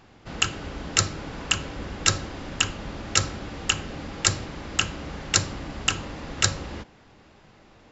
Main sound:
valve